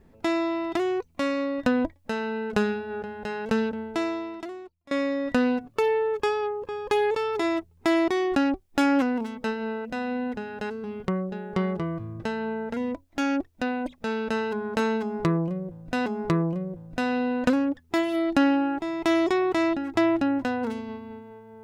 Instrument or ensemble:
acoustic guitar